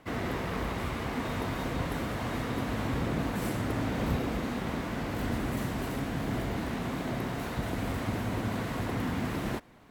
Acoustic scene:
subway station